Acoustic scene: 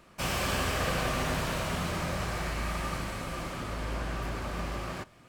street